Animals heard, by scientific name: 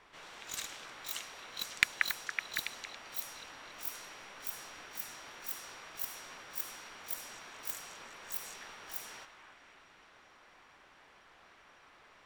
Metrioptera saussuriana